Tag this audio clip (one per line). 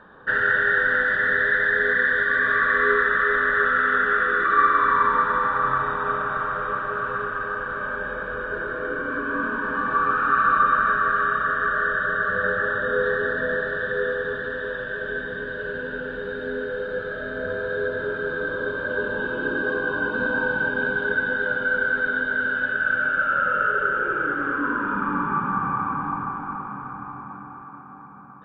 ambient
multisample
horror
freaky
soundscape
drone
pad
evolving
artificial